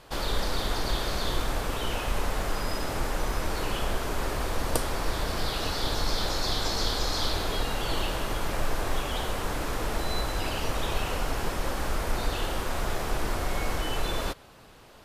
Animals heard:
Hermit Thrush, Ovenbird, Red-eyed Vireo